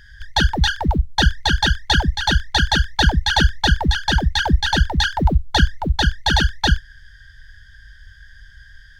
8bit110bpm-31
The 8 Bit Gamer collection is a fun chip tune like collection of computer generated sound organized into loops
110, 8, 8bit, bit, bpm, com, loop